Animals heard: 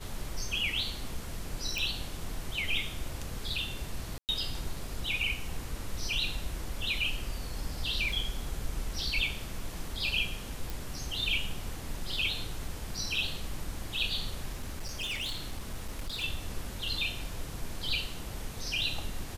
Black-throated Blue Warbler, Red-eyed Vireo